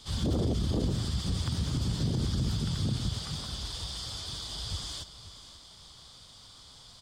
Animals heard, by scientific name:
Psaltoda plaga